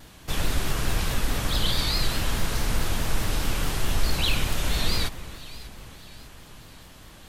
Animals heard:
Hermit Thrush, Red-eyed Vireo